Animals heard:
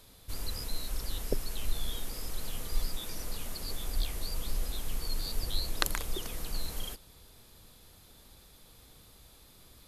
Eurasian Skylark